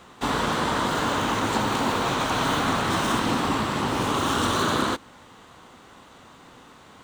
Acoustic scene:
street